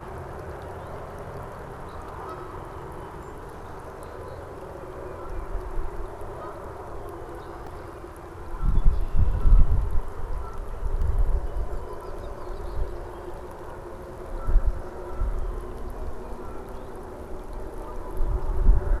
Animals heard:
Canada Goose, Red-winged Blackbird, Song Sparrow, Tufted Titmouse